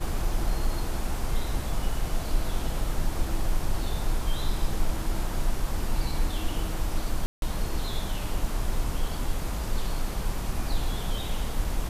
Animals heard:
Black-throated Green Warbler, Red-eyed Vireo